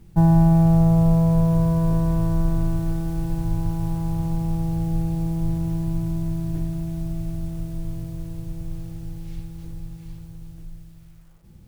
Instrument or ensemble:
grand piano